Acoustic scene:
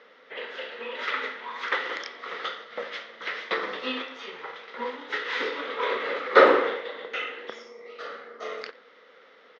elevator